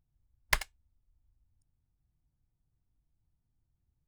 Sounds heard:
typing, domestic sounds and home sounds